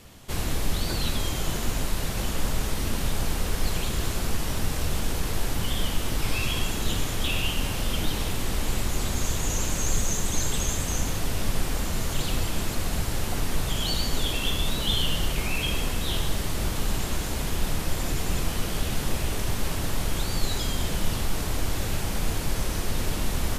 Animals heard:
Black-and-white Warbler, Eastern Wood pewee, Red-eyed Vireo, Scarlet Tanager